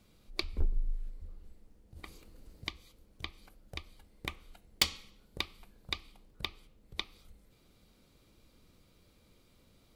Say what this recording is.
preparing food for aquatic turtles and feeding
aquatic, feeding, food, preparing, turtles